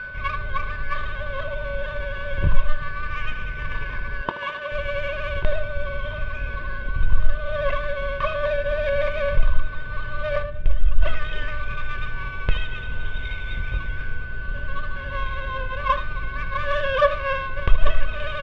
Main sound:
mosquito